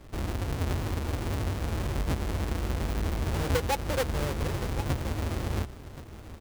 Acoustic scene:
car